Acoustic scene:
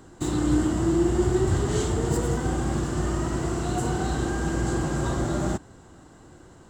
subway